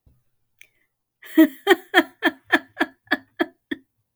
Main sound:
laughter